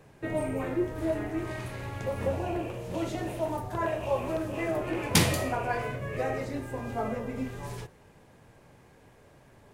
Ben Shewmaker - Foster Practice Rooms
Any music student knows this sound all too well. I recorded this outside the practice rooms in Foster at the University of Miami with a Tascam DA-P1 DAT recorder and an AT825 mic.
music, practice, school